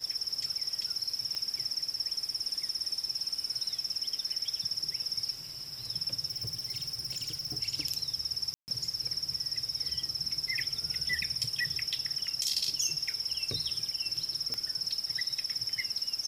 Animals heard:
White-browed Sparrow-Weaver